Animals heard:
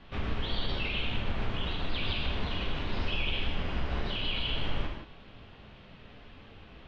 Dark-eyed Junco, Red-eyed Vireo